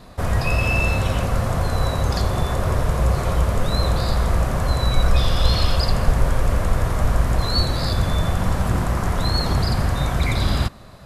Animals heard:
Black-capped Chickadee, Eastern Phoebe, Red-winged Blackbird